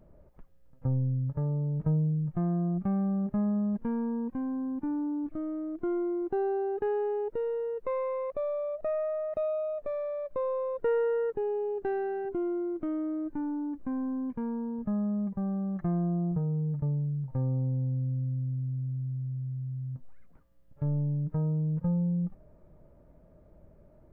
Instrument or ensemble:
electric guitar